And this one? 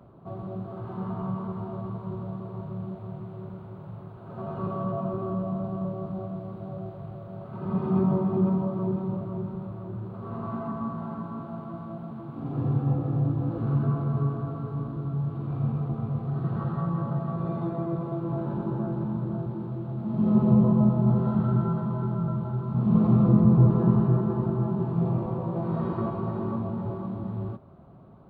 Peaceful Drone
Drone created from a recording of my playing ukulele. Used Paulstretch, Echo, and Pitch Change.